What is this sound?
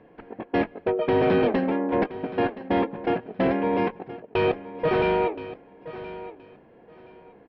House Guitar Loop 1
Funky guitar loop